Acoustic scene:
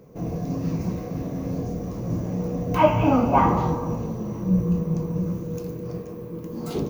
elevator